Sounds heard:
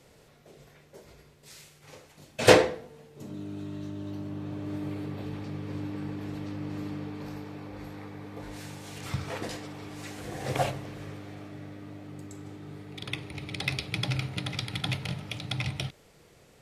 footsteps, keyboard typing, microwave